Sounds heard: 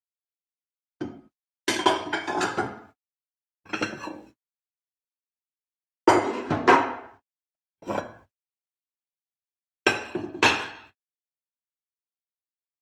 cutlery dishes